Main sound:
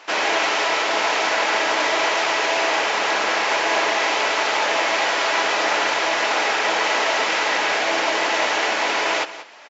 fan